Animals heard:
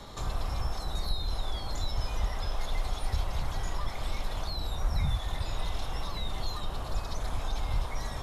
Canada Goose, unidentified bird